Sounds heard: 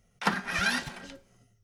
engine starting, engine